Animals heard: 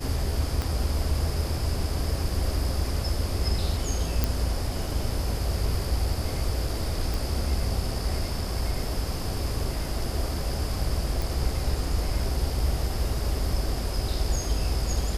Song Sparrow